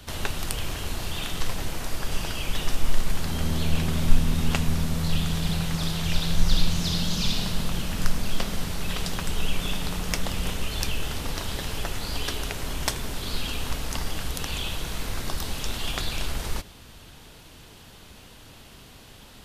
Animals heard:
Ovenbird, Red-eyed Vireo